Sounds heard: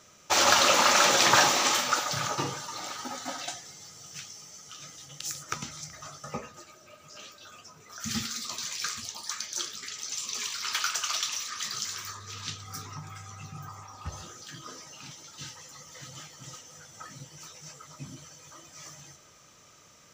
running water, toilet flushing